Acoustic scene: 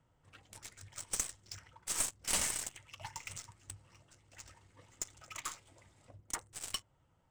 kitchen